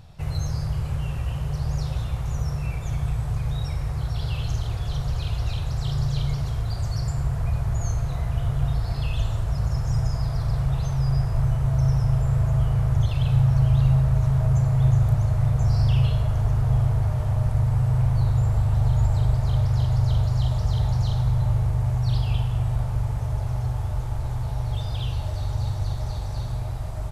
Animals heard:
Gray Catbird, Ovenbird, Red-eyed Vireo, Yellow Warbler